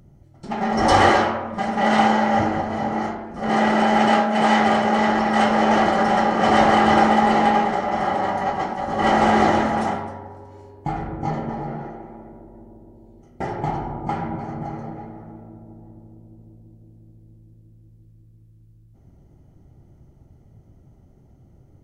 Contact mic on metal chair 3
Contact mic on metal chair 1
metal, contact-mic, scratch